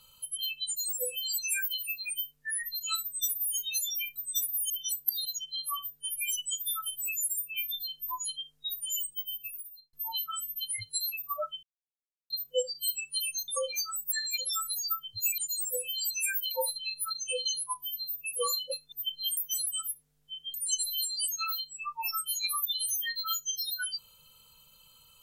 Lo-fi sparkle
I've made this sound with my broken old microphone and then edited it in Audacity.
bleep, bleeps, blip, blips, blop, computing, distorted, electronic, glitch, high-pitched, lo-fi, noise, robotic, sparkle